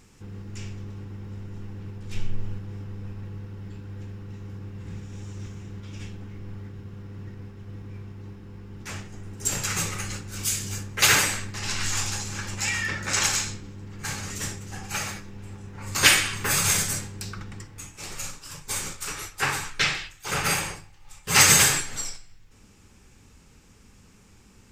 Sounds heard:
cutlery dishes, microwave